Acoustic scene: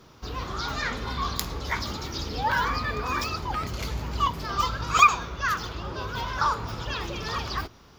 park